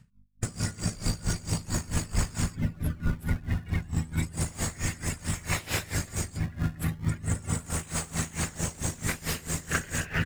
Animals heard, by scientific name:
Tettigonia cantans